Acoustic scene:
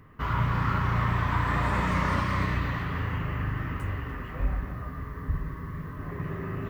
street